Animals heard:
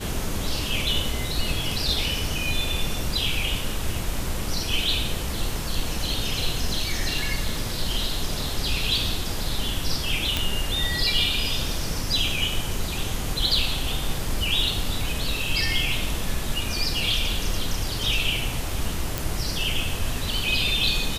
Hermit Thrush, Ovenbird, Red-eyed Vireo, Wood Thrush